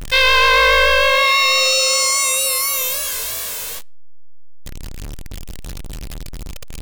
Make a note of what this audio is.
Medium high pitched FM synth with inharmonic
spectrum in narrow bands, sweeping upwards with shimmering reverberant
spectrum. Same patch as other "interdimensional" sounds, but center
frequency makes a huge difference in how operators behave.
horror, sci-fi, sound-effect, synth